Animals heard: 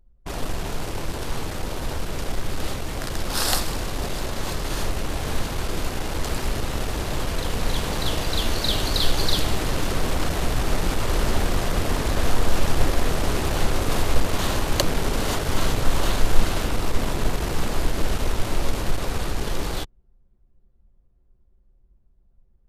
Ovenbird